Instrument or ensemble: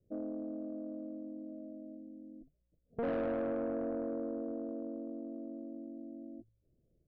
electric guitar